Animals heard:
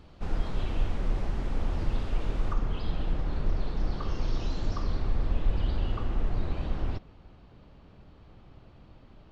Northern Parula, Ovenbird, Red-eyed Vireo, Unknown Mammal